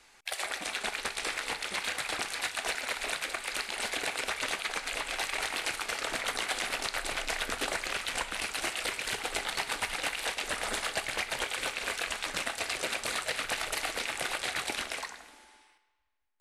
Splashing water in a closed can.